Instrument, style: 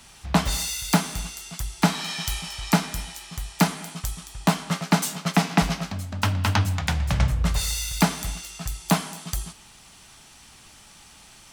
drum kit, rock